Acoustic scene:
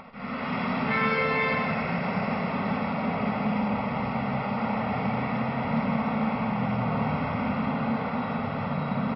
street